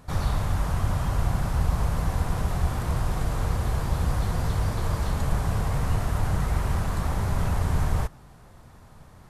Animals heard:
Ovenbird